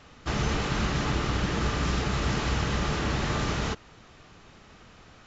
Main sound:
fan